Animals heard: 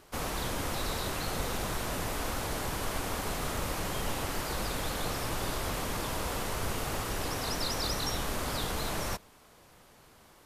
Green-tailed Towhee, MacGillivray's Warbler